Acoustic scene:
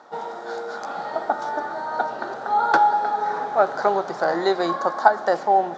cafe